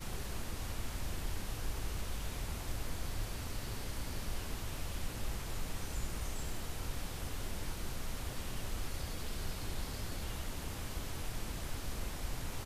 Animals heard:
Blackburnian Warbler